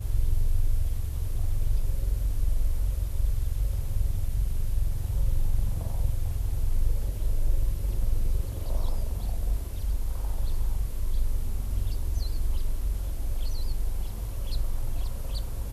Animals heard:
House Finch, Warbling White-eye